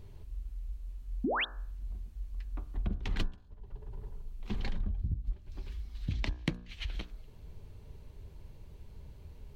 Refridgerator or Car door
Me opening a refrigerator door